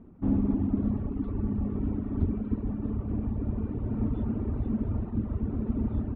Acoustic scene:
bus